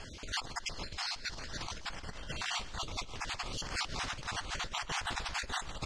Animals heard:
Black-throated Blue Warbler, Wood Thrush